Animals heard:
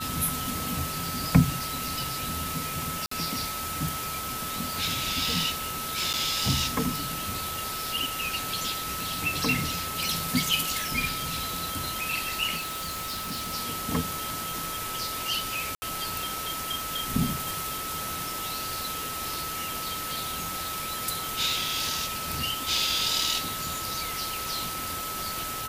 Common Bulbul, Nubian Woodpecker, Ring-necked Dove